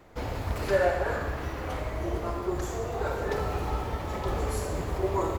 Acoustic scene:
subway station